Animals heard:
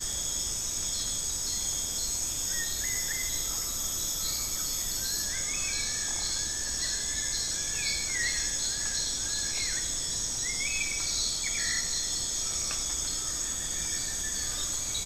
Amazonian Barred-Woodcreeper, Black-billed Thrush, Buckley's Forest-Falcon, Hauxwell's Thrush, Long-billed Woodcreeper